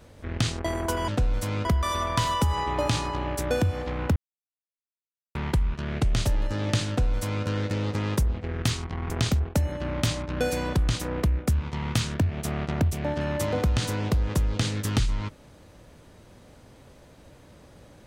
Bileda Lofe
125bpm, E, mixolydian